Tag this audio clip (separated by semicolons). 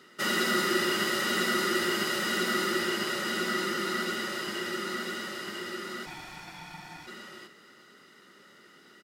air; distorsion; paulstretch; shock